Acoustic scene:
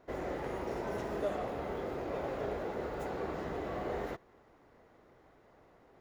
restaurant